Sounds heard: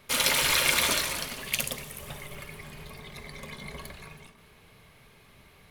trickle and dribble, sink (filling or washing), water tap and faucet, pour, liquid, domestic sounds and home sounds